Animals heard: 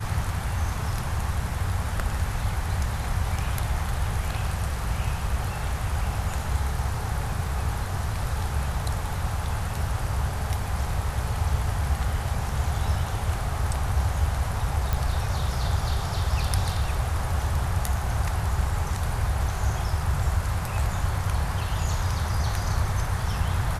Great Crested Flycatcher, Ovenbird